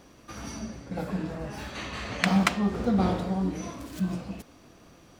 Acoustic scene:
restaurant